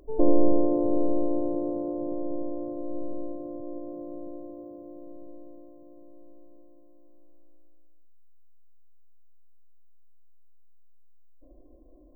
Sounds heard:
piano, keyboard (musical), musical instrument, music